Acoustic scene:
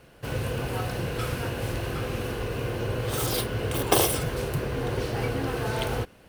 restaurant